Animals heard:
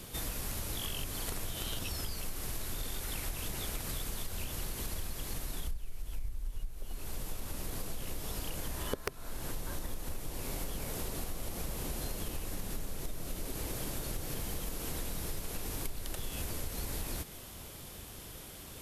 Erckel's Francolin, Eurasian Skylark, Hawaii Amakihi